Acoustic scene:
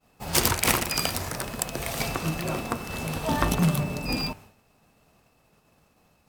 elevator